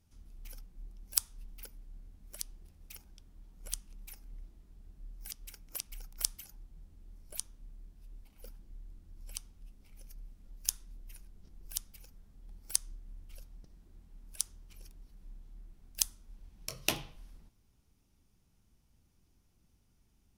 Several scissor cuts
cutting, Scissors, slice, cut